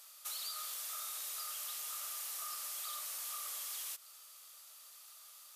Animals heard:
Common Raven, Eastern Wood pewee, Red-eyed Vireo